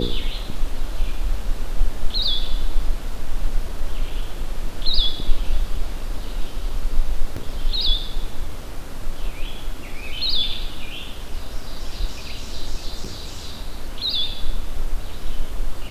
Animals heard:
Blue-headed Vireo, Ovenbird, Scarlet Tanager